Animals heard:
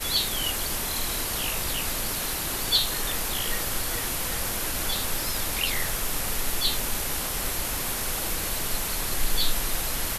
Eurasian Skylark, Hawaii Amakihi